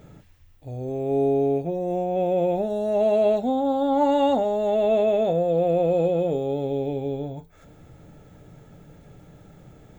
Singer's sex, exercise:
male, arpeggios